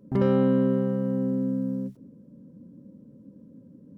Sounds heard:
electric guitar, strum, guitar, plucked string instrument, musical instrument, music